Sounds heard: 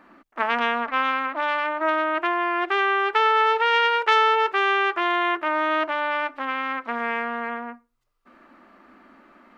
trumpet, brass instrument, musical instrument, music